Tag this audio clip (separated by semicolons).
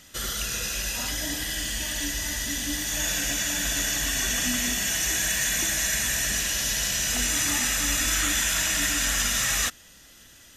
Falling; Liquid; Sink; Water